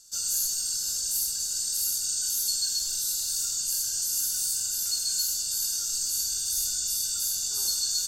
A field-recording of the night sound in the amazonian jungle
insects, Jungle, Athmo, nature, ambient, night